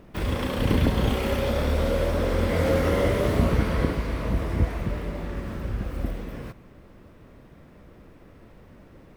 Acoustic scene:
residential area